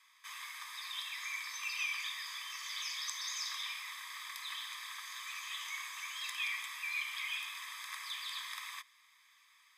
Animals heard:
American Robin, Black-and-white Warbler, Chestnut-sided Warbler, Indigo Bunting, Red-eyed Vireo, Rose-breasted Grosbeak